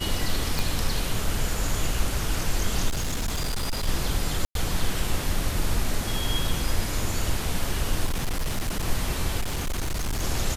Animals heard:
Black-throated Green Warbler, Blackburnian Warbler, Hermit Thrush, Ovenbird